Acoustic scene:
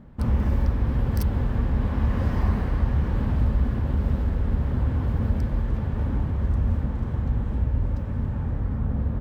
car